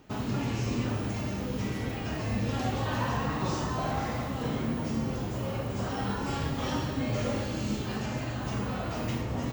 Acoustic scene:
crowded indoor